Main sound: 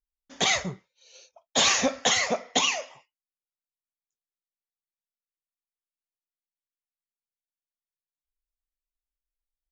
cough